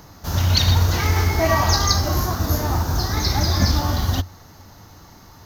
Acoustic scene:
park